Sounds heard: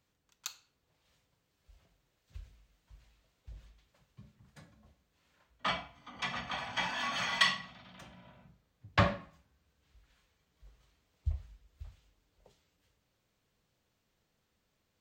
cutlery dishes, footsteps, light switch, wardrobe drawer open close